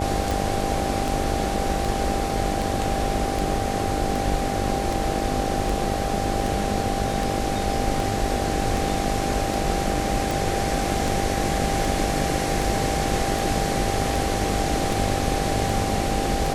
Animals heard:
Song Sparrow